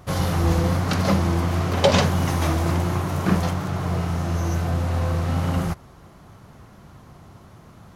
mySound GWAEtoyIS GeniusHour construction3
Genius Hour and radio club students from GEMS World Academy Etoy IS, went exploring a construction. And not just any construction... the new sport centre.
sport, construction, recording